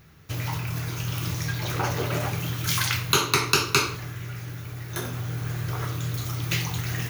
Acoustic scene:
restroom